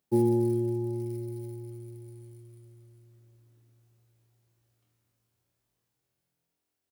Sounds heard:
piano, keyboard (musical), musical instrument, music